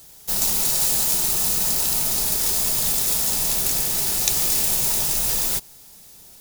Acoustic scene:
restaurant